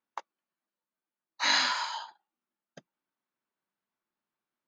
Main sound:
sigh